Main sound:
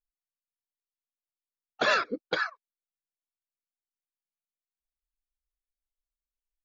cough